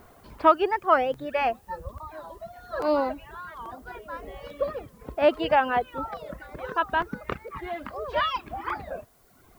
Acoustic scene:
park